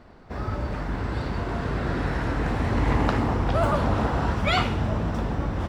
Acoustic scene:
residential area